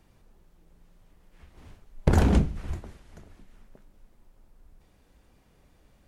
Jumping into bed 5-01.R
jumping into bed